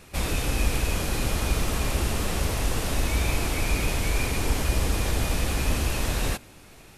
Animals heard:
Tufted Titmouse